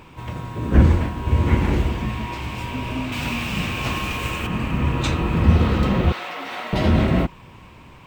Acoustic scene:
subway